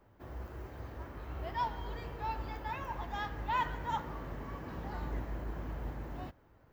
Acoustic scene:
residential area